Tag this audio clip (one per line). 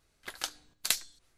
airsoft
aug
click
gun
load
magazine
metal
reload
rifle